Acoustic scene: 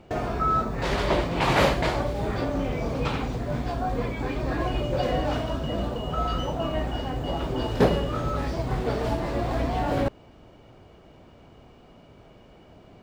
crowded indoor